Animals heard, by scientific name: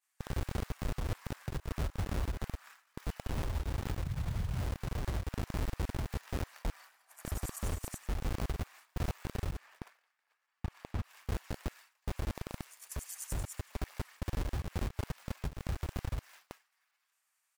Pseudochorthippus parallelus